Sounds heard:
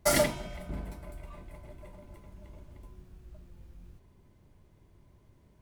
dishes and pots and pans, domestic sounds and home sounds